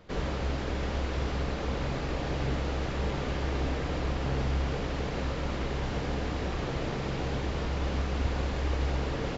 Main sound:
fan